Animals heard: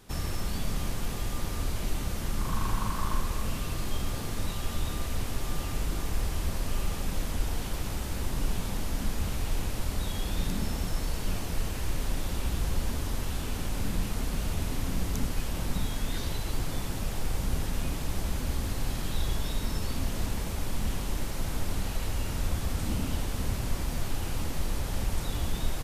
Black-throated Green Warbler, Eastern Wood pewee, Hairy Woodpecker